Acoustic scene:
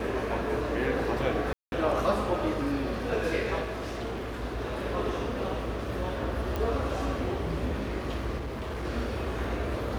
subway station